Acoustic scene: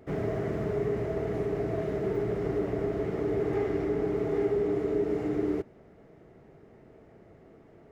subway